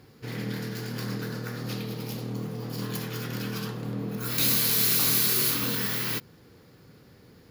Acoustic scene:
restroom